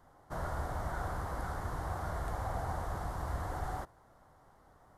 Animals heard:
American Crow